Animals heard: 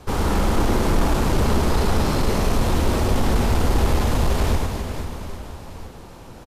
Black-throated Blue Warbler